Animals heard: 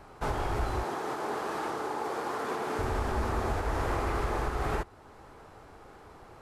unidentified bird